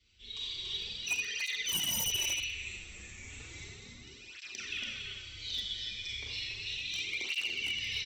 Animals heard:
Hawaii Amakihi, Iiwi, Omao, Red-billed Leiothrix